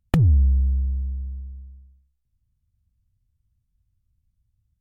MBASE Kick 05
i recorded this with my edirol FA101.
not normalized
not compressed
just natural jomox sounds.
enjoy !
kick, jomox, bassdrum, analog, bd